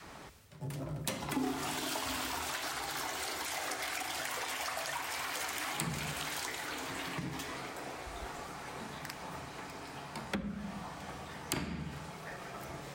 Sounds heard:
toilet flushing, wardrobe drawer open close